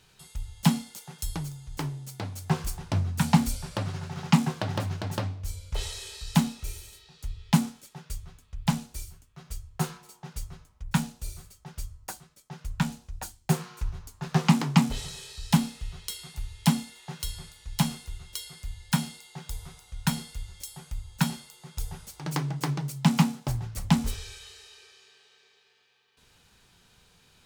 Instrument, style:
drum kit, rock